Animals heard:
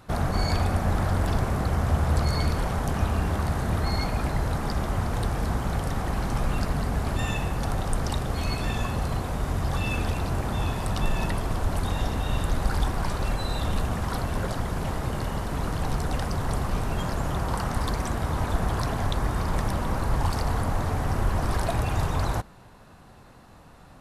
Blue Jay